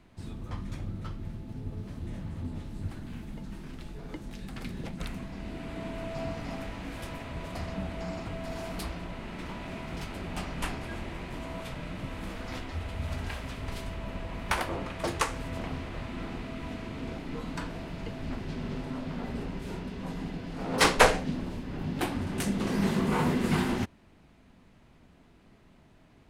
Walking through a moving train passenger wagon. Yurty - Krasnoyarsk
Moving through train corridors. Ambient in the restaurant wagon, people passing, cell phone noises from other cabins. Very distant chatter. Recorded with Tascam DR-40.
corridor, train, catter, wagon, mobile-phone, field-recording, trans-siberian